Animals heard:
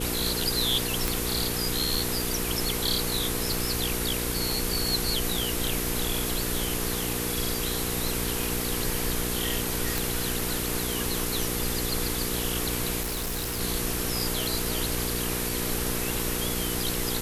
Eurasian Skylark